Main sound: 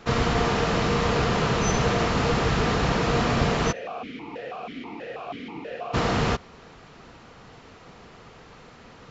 fan